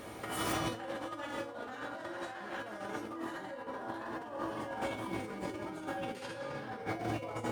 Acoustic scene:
crowded indoor